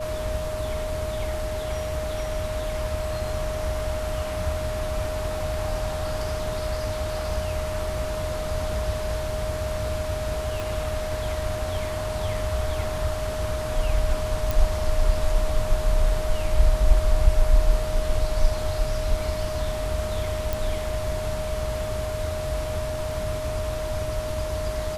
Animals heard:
Common Yellowthroat, Northern Cardinal